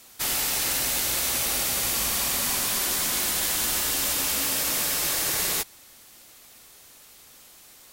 Channel Noise
Noise from TV